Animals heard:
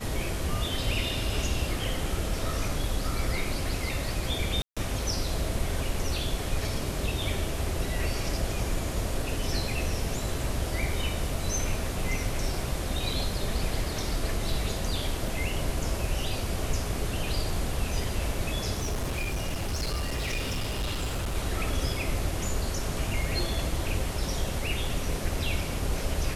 Eastern Kingbird, Gray Catbird, Red-winged Blackbird